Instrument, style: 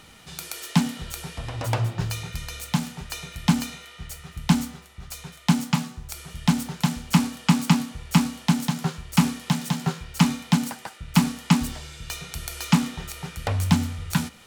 drum kit, latin